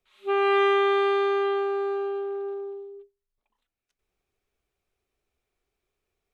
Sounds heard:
wind instrument and woodwind instrument, musical instrument, music